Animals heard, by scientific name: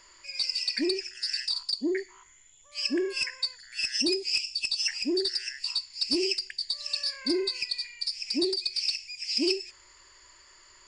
Dendropsophus minutus, Dendropsophus nanus, Leptodactylus labyrinthicus, Leptodactylus podicipinus, Physalaemus albonotatus, Pithecopus azureus, Scinax fuscovarius